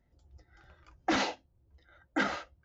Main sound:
sneeze